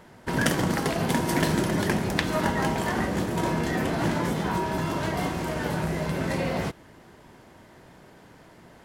120731 Venice AT Street 1 F 4824
A street teeming with tourists in the historic center of Venice, Italy.
Featuring lots of people speaking all kinds of languages, walking by, etc.
These are some recordings I did on a trip to Venice with my Zoom H2, set to 90° dispersion.
They are also available as surround recordings (4ch, with the rear channals at 120° dispersion) Just send me a message if you want them. They're just as free as these stereo versions.
mediterranian, field-recording, noisy, Italy, urban, Venezia, busy, Venice, city, people, atmo, bustling, tourist